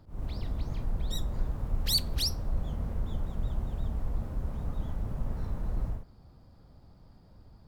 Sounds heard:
bird, wild animals, animal